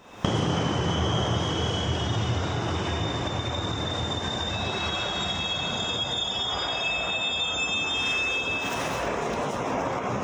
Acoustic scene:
subway station